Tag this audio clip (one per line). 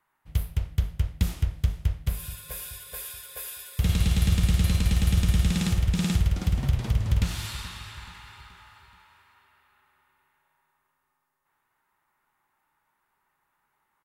drumkit-from-hell
double-bass
samples
george-kollias
drums
drum-samples
death-metal
extreme-death-metal
drum
blastbeat
intense-metal-drumming
ezdrummer